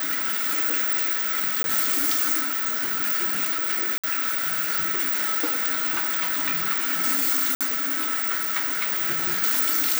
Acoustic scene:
restroom